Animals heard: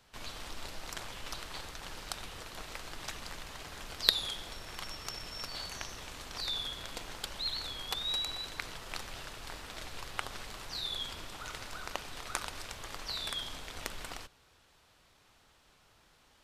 American Crow, Black-throated Green Warbler, Eastern Wood pewee, Red-winged Blackbird